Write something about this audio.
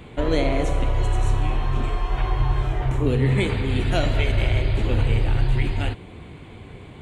psycho sample
me playing a psycho w/ evil samples in the background.
horror, psycho, dark, evil